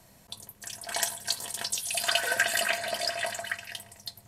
A sound effect of a somebody peeing in a toilet